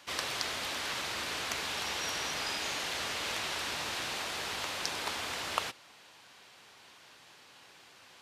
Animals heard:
Black-throated Green Warbler